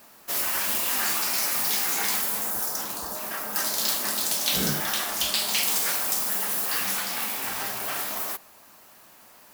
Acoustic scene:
restroom